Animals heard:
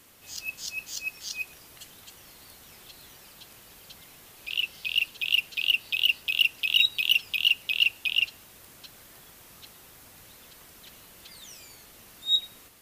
Pygmy Batis, Rufous Chatterer, Yellow-breasted Apalis